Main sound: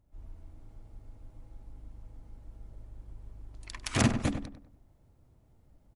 car